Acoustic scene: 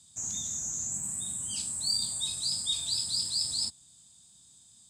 park